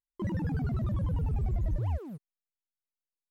Videogame Death Sound
8-bit like sound for when the player dies, or anything bad happens.
death, game-over, videogame